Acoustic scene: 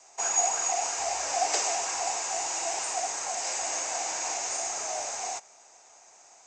street